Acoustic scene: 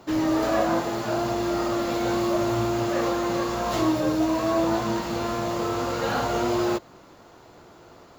cafe